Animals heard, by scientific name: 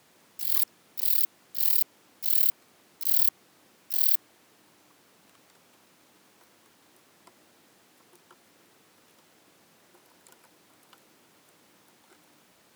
Rhacocleis buchichii